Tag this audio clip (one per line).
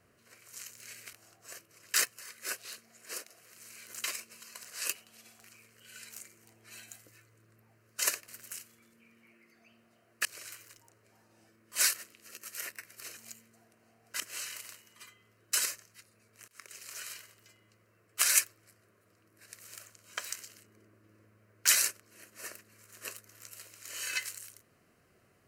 dig
digging
digging-sand
gardening
OWI
sfx
shovel
shoveling
sound-effect